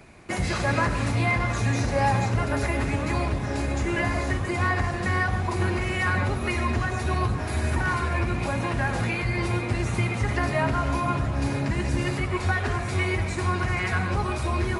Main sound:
shout